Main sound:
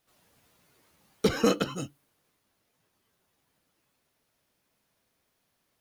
cough